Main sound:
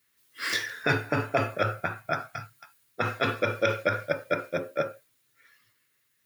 laughter